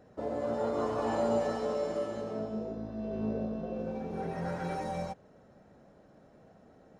Blade Runner Type Ambient
THE DARK FUTURE
Dark Suspenseful Sci-Fi Sounds
Just send me a link of your work :)
loop, evolving, divine, space, pad, ambient, experimental, drone, soundscape, Future, runner, smooth, artificial, dream, blade, dreamy, multisample